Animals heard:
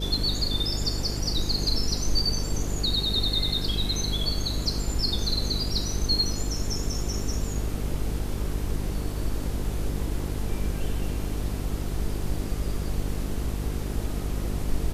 Black-throated Green Warbler, Hermit Thrush, Winter Wren, Yellow-rumped Warbler